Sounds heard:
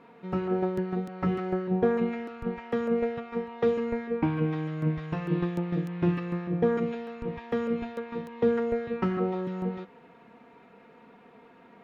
piano, keyboard (musical), musical instrument, music